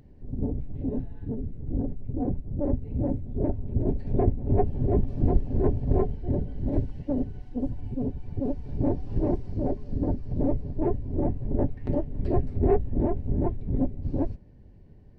wind tube
A recording of a platic tube rotation using a DIY mic inside the tube. Second part of the sound has a breathing sound.